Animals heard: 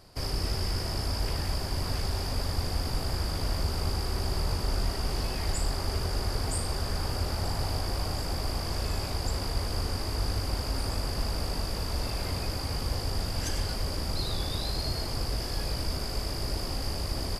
Eastern Wood-Pewee, unidentified bird